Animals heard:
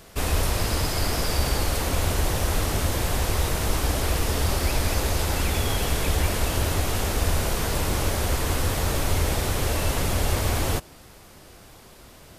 Black-headed Grosbeak, Orange-crowned Warbler